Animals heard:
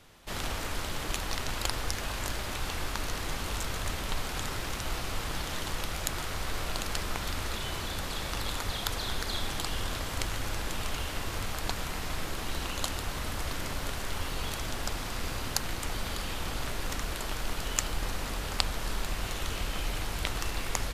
American Robin, Ovenbird, Red-eyed Vireo